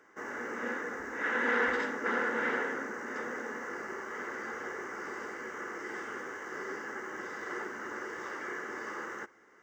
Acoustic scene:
subway